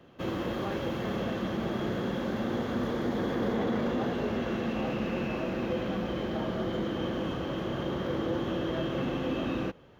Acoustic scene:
subway